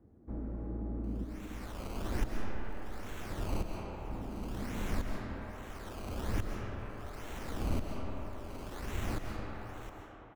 helicopter over courtyard Dresden Kunsthaus
dresden, kunsthaus